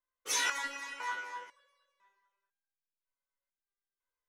Magic Burst3
Made in Audacity using some wood breaking, and partially my voice, added delay, and added partial reverb.
spell, magic, sparkle